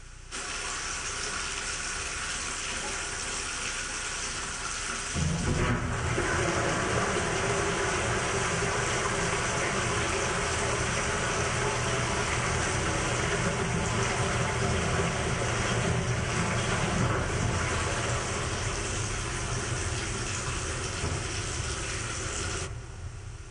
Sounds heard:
running water, toilet flushing